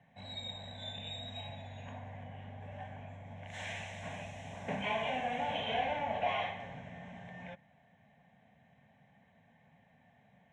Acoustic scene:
subway station